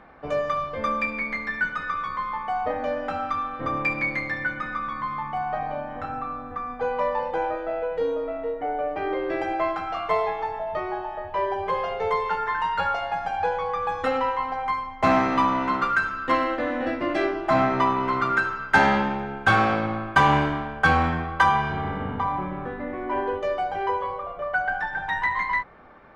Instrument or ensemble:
solo piano